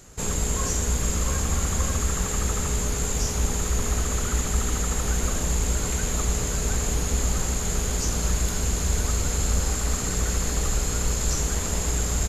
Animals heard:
Hoffmann's Woodpecker, Rufous-capped Warbler